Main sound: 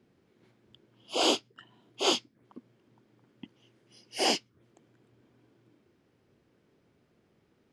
sniff